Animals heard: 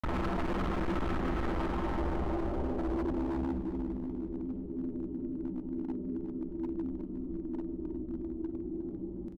American Crow, Black-throated Green Warbler, Ovenbird, Red-eyed Vireo